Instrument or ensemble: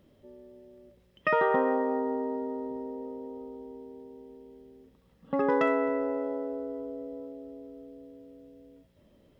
electric guitar